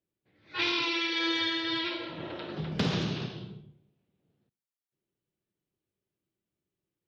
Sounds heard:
squeak